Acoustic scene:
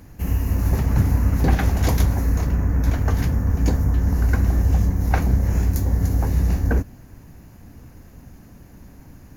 bus